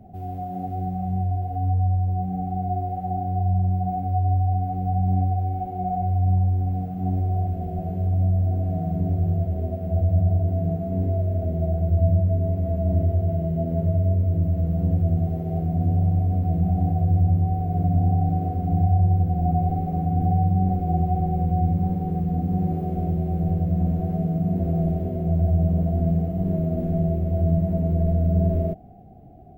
Pad amb 2
Noisecore, new, Darkwave, Listening, NoiseBient, Psychedelic, Dark, Easy, Noise, Experimental, Ambient